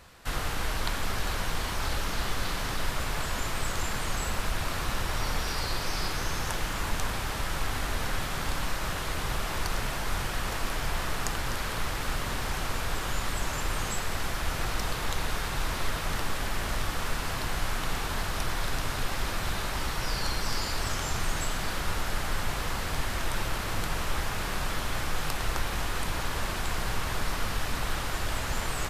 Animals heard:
Black-throated Blue Warbler, Blackburnian Warbler